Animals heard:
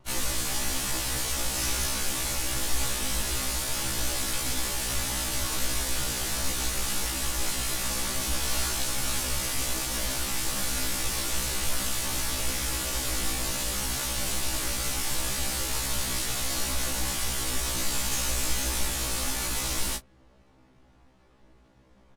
Blackburnian Warbler